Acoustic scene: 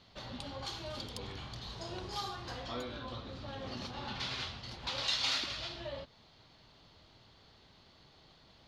restaurant